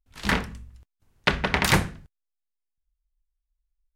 Wooden Cupboard Open Close
Wooden cupboard door opened and closed.
cupboard, open, wood